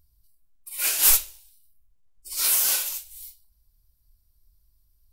Zippo style lighter in usage
CZ, Czech, Lighter, Pansk, Panska, Village